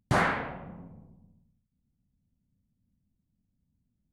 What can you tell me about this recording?
Plat mŽtallique gong ff crt 1